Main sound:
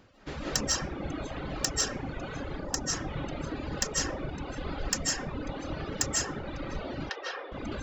valve